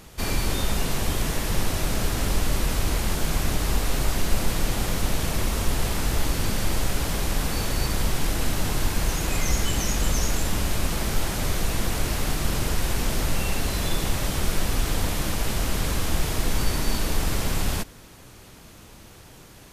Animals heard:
Black-and-white Warbler, Black-throated Green Warbler, Hermit Thrush